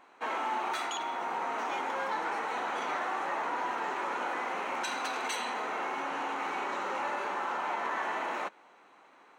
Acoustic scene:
cafe